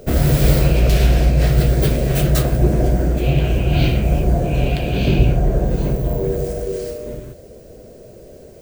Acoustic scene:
elevator